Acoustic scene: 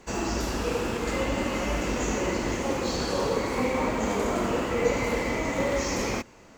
subway station